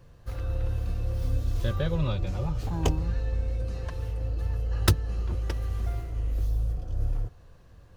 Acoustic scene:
car